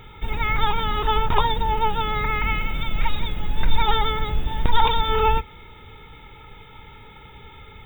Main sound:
mosquito